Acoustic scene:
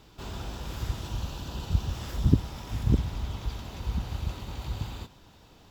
street